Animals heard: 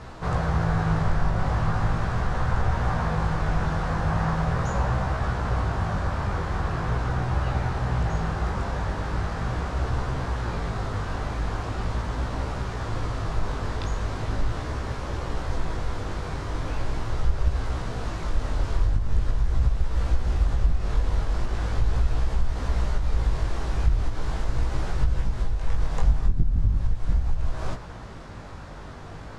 Northern Cardinal, unidentified bird